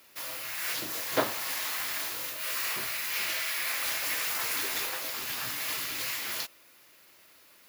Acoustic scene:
restroom